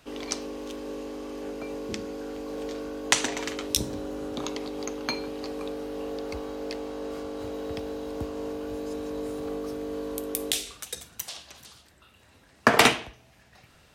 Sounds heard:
coffee machine, cutlery dishes